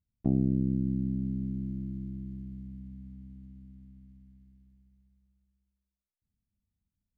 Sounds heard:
bass guitar, guitar, plucked string instrument, musical instrument, music